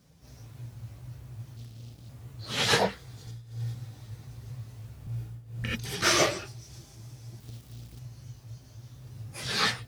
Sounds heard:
splash and splatter, liquid